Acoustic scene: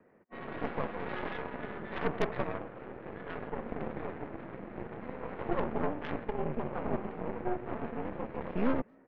subway station